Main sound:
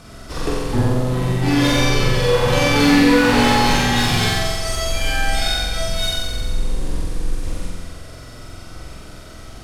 violin